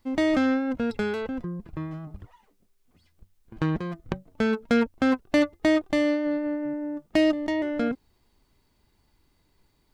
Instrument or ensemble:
acoustic guitar